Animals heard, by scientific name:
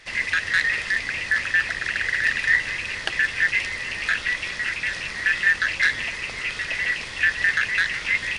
Boana bischoffi, Sphaenorhynchus surdus